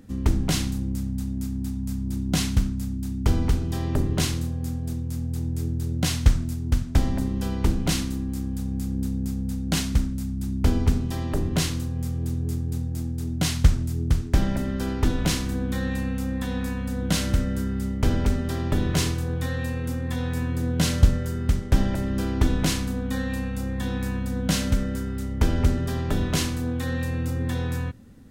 Float and Fly
A slow moving, atmospheric instrumental, good for an outro
science, fly, piano, tech, atmospheric, float, synth, technology, outro, guitar, slow